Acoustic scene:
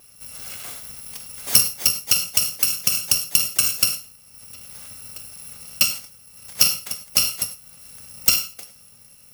kitchen